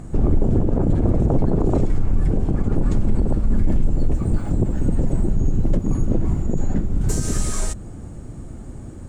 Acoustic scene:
bus